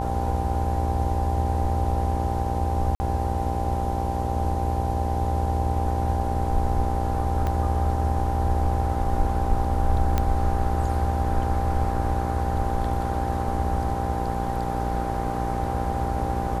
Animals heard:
Canada Goose